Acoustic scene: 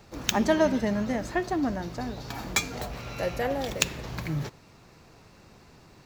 restaurant